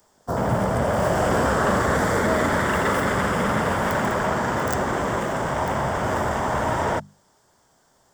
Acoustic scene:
street